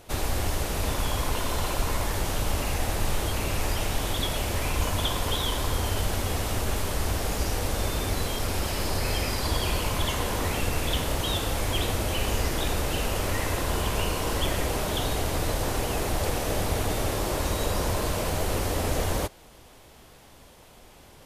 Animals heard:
Black-headed Grosbeak, Orange-crowned Warbler